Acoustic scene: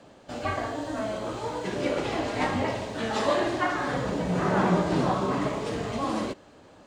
cafe